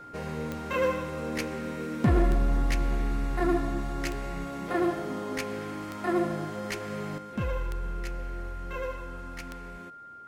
Electro vox x3 - Intro music-
Synths: Ableton live,Kontakt,silenth1-